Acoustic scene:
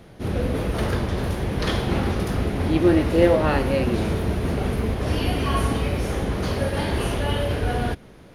subway station